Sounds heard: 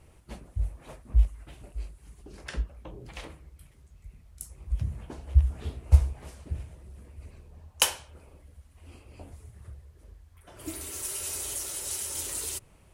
door open close, footsteps, light switch, running water